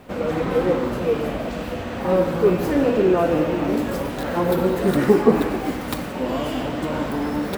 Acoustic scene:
subway station